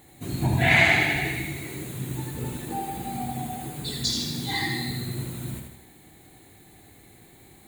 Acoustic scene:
elevator